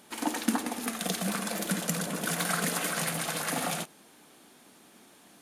Spilling thick liquid
A bucket of thick cloggy liquid being spilt on water. Recorded with Panasonic GH4 native microphone.